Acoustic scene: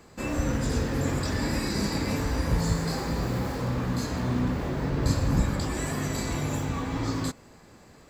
street